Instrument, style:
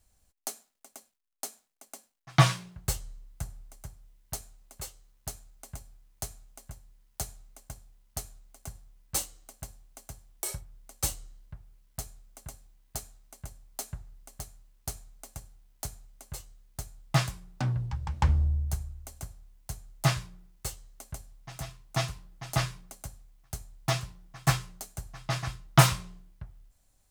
drum kit, jazz